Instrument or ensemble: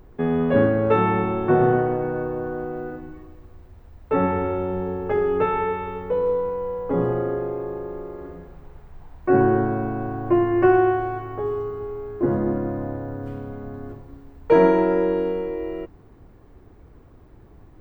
solo piano